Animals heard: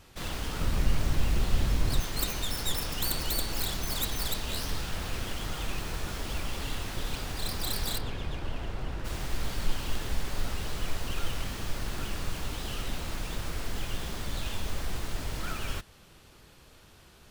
American Crow, Indigo Bunting, Mourning Warbler, Red-eyed Vireo